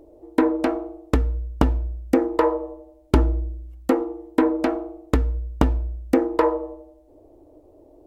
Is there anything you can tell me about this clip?
djembe grooves fanga2 120bpm
This is a basic Fangarhythm I played on my djembe. Recorded at my home.
africa, djembe, rhythm, percussion, drum, ghana